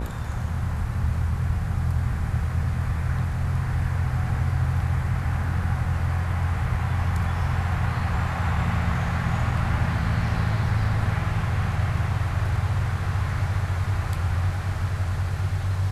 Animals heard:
Song Sparrow